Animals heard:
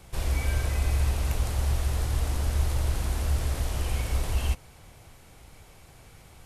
Wood Thrush